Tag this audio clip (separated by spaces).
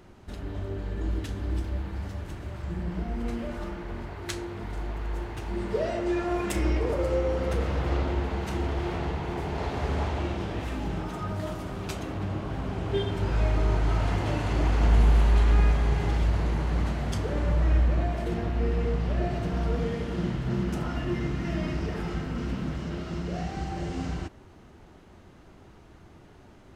busy-street field-recording palermo soundscape sunday-afternoon